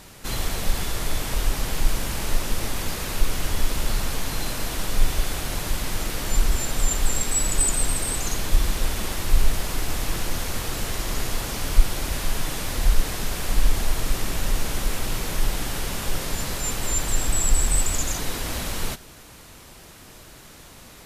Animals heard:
Golden-crowned Kinglet, Mountain Chickadee